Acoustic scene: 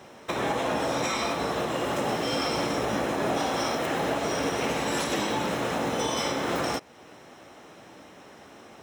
restaurant